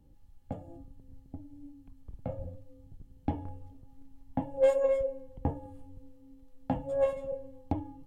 I attached a contact mic to a large metal pylon that holds a floating dock/walkway in place. This is the sound of these two things scraping together as the water moves them about. Recorded with a Cold Gold contact mic into a Zoom H4. Unfortunately there is some noise as the result of the contact mic moving slightly, not too bad though.